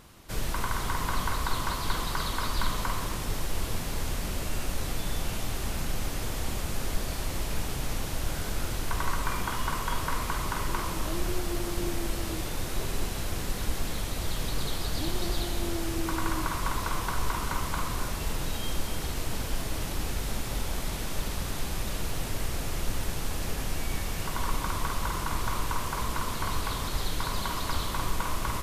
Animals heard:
American Crow, Eastern Wood pewee, Hermit Thrush, Ovenbird, Yellow-bellied Sapsucker